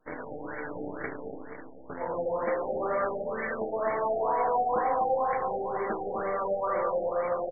intriguing mix of Gregorian chant and rock.
Made and recorded with Garageband. Gregorian chanting = apple loops, edited with WavePad, all on a Mac Pro.